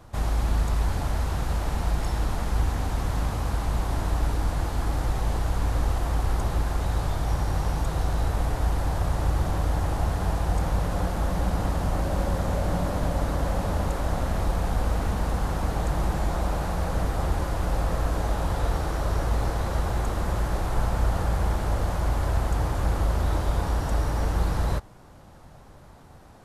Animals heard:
Hairy Woodpecker